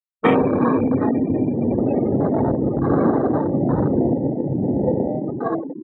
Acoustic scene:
subway station